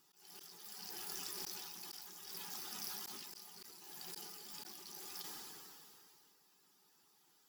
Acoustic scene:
restroom